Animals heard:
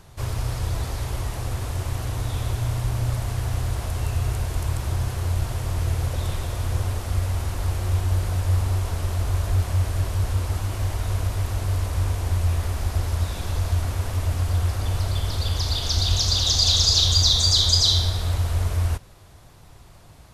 Ovenbird